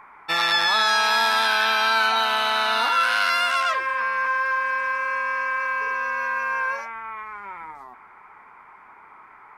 screaming voices weirdII
Three voices (2 males and 1 female) screaming weird.